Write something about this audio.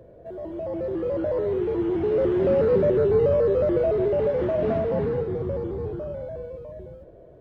Satellite passing by
Robot